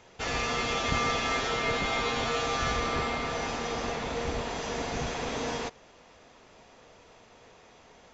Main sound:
fan